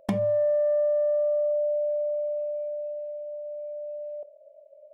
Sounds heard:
acoustic guitar, guitar, plucked string instrument, musical instrument, music